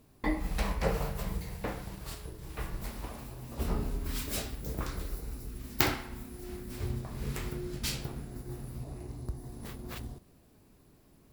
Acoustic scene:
elevator